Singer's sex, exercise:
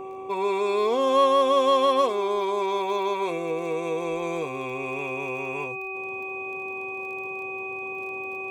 male, arpeggios